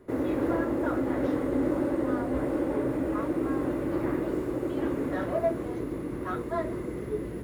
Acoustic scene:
subway